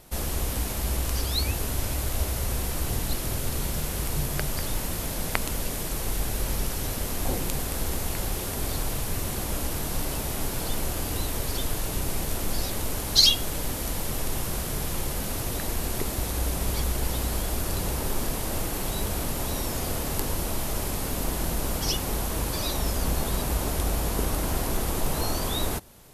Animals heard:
Hawaii Amakihi, Hawaiian Hawk